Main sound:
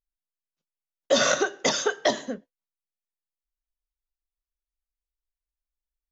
cough